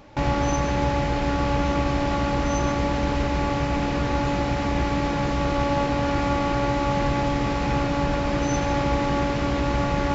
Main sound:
fan